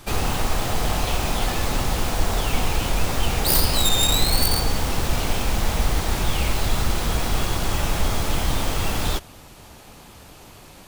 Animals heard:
Eastern Wood pewee, Mourning Warbler, Ovenbird, White-throated Sparrow